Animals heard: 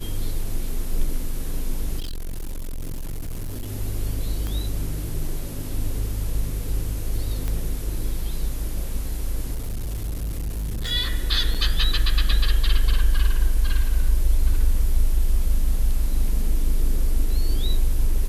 Erckel's Francolin, Hawaii Amakihi